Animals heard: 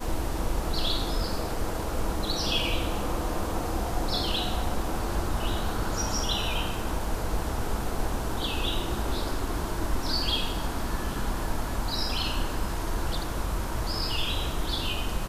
Red-eyed Vireo